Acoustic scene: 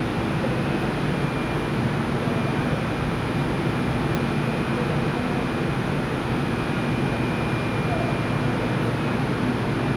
subway station